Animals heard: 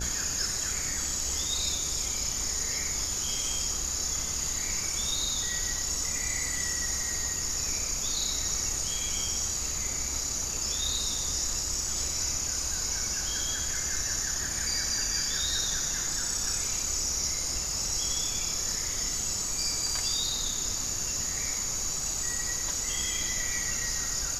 Black-faced Antthrush, Buff-throated Woodcreeper, Hauxwell's Thrush, Piratic Flycatcher